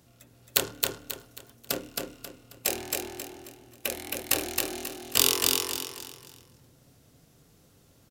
This is that weird buzzing noise that is made by thumbing a piece of plastic silverware over the edge of a table. In this case it was a knife, but it honestly, all the plasticware makes the same noise The increased pitch on some of this is from moving the knife while it vibrated.